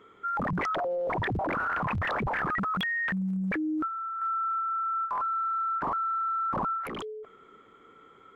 Starting with a broken beep, followed by some sounds that remind me of Spectrum games cassettes and ending with some 'echo' kind of sounds as I lowered the feedback volume..
Created with a feedback loop in Ableton Live.
The pack description contains the explanation of how the sounds where created.
feedback, bleep, fake-spectrum, beep, pitch-tracking, Frequency-shifter, broken, circuit-bent